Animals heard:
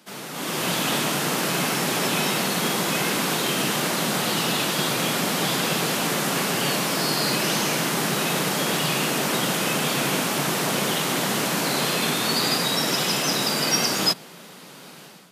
Black-throated Blue Warbler, Red-breasted Nuthatch, Red-eyed Vireo, Winter Wren